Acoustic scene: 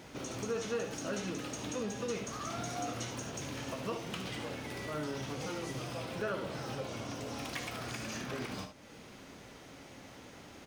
crowded indoor